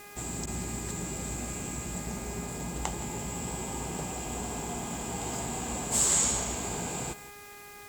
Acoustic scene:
subway